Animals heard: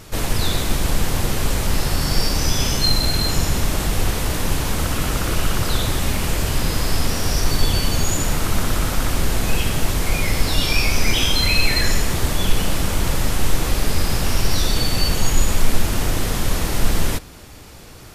Black-throated Green Warbler, Blue-headed Vireo, Downy Woodpecker, Rose-breasted Grosbeak